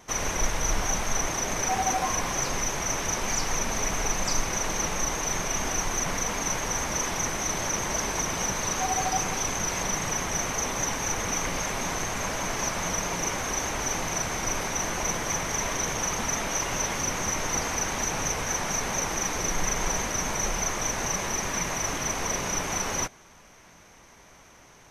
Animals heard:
Tropical Boubou